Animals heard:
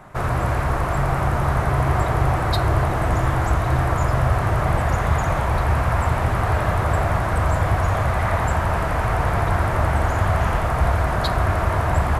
Black-capped Chickadee, Red-winged Blackbird